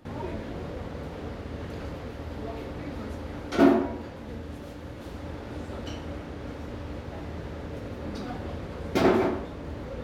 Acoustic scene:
restaurant